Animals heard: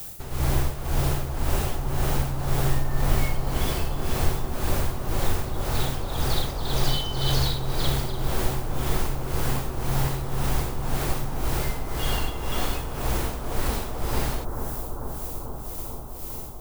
Hermit Thrush, Ovenbird